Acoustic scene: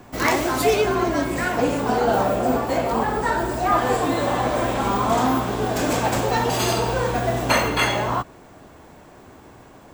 cafe